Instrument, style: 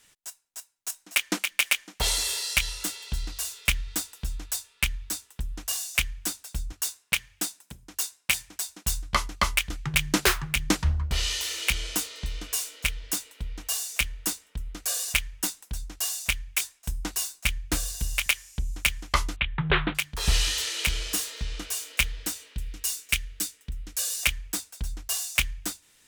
drum kit, soul